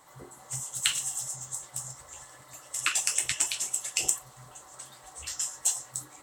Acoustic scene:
restroom